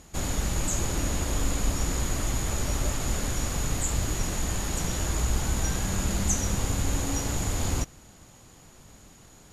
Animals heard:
Rufous-capped Warbler